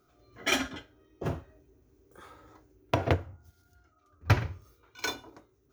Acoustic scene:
kitchen